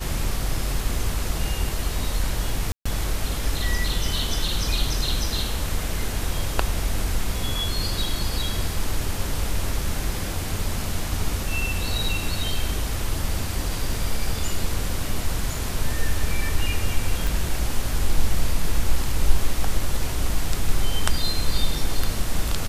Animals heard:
Dark-eyed Junco, Hermit Thrush, Ovenbird